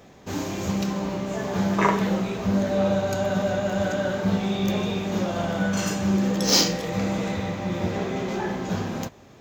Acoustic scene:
restaurant